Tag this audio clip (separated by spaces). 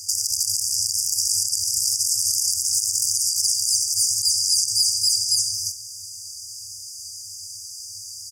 ambiance field-recording fountain park water